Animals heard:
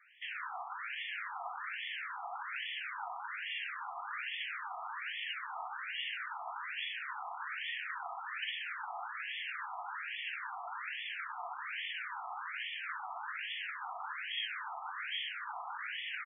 Red-fronted Barbet